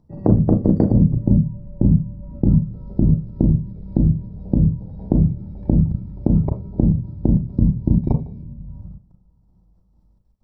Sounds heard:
wind chime, chime, bell